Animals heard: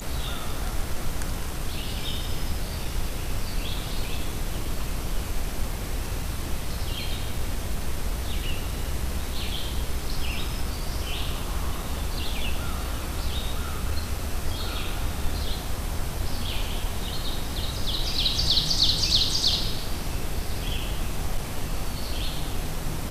American Crow, Black-throated Green Warbler, Ovenbird, Red-eyed Vireo